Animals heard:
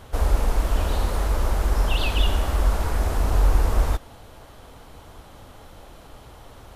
Red-eyed Vireo